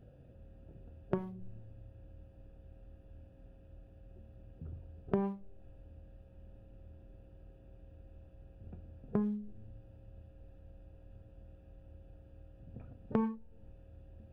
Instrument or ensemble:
electric guitar